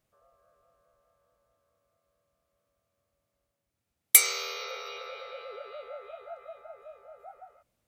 Two Man Saw - Single Hits 4
1.5 meter long crosscut two-man saw with wooden handles being hit at different strength levels, various hit tail alterations and manipulations as the body of the saw is being bent or shaken. Occasional disturbance in the left channel due to unexpected recording equipment issues.
saw, blade, metal, two-man-saw